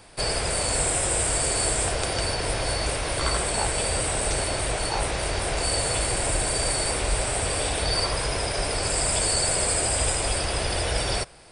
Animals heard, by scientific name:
Phyllomedusa distincta